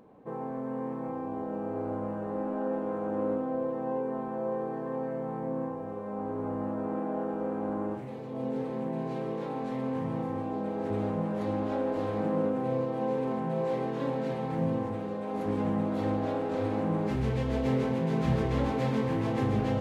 Cinematic Music-03
A brand new cinematic track ive been working on lately.
I would love to see what you did with the track
Enjoy.